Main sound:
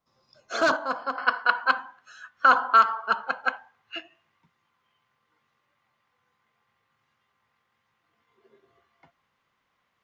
laughter